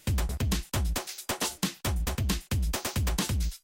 Breaks Energy Beat 01
big beat, dance, funk, breaks
beat, big, breaks, dance, funk